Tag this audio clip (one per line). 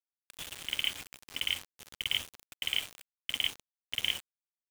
magpie-warble
raven
magpie
atmos
insects
australian
atmosphere
crow
dawn-chorus
nature
dawn
Australia
frogs
birds
field-recording
bird